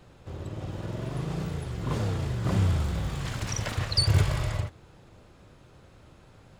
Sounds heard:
motorcycle, motor vehicle (road), vehicle